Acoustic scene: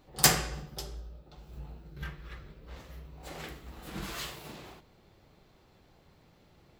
restroom